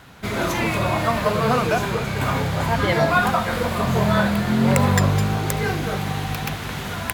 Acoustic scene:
restaurant